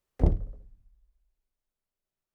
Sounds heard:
knock, wood, door, domestic sounds and home sounds